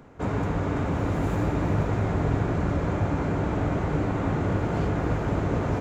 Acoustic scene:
subway